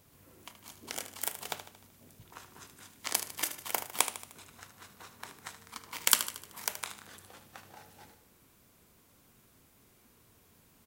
a rabbit nibbles a carrot. Sennheiser MKH60 + MKH30 into Shrure FP24, to Edirol R09. Decode to M/S stereo with free Voxengo plugin